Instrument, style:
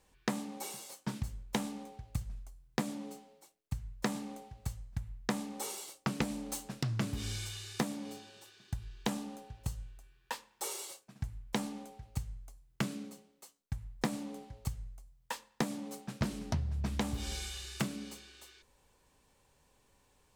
drum kit, soul